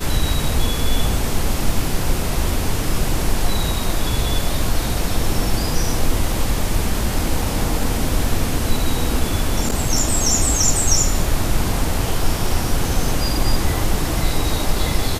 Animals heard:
Black-and-white Warbler, Black-capped Chickadee, Black-throated Green Warbler, Blue Jay, Ovenbird